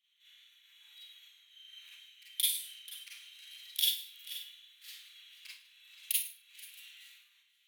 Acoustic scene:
subway station